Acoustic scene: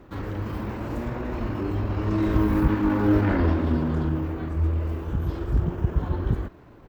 residential area